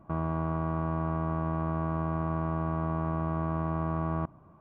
micromoog raw 15 res
A saw wave with high filter resonance from my Micromoog. Set root note to E2 +38 in your favorite sampler.